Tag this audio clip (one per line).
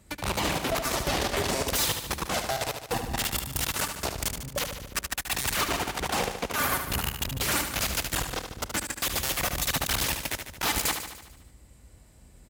glitch
soft-noise